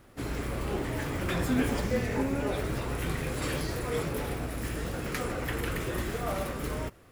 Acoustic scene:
crowded indoor